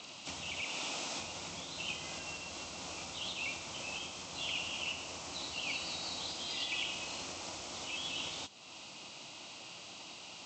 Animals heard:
Chestnut-sided Warbler, Ovenbird, Red-eyed Vireo, Wood Thrush